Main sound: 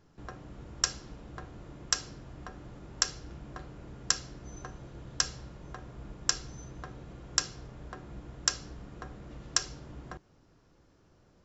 valve